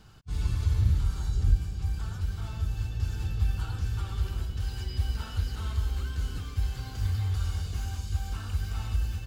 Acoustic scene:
car